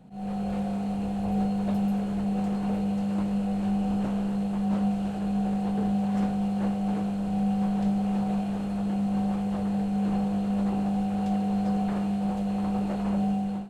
Engine of concrete mixer
Sound of running concrete mixer.
electric, engine, machine, motor